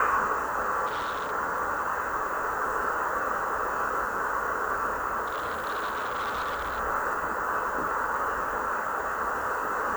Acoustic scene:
elevator